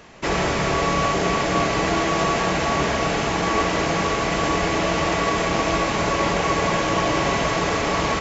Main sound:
fan